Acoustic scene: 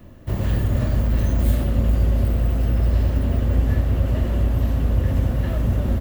bus